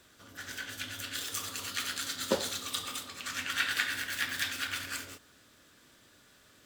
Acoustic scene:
restroom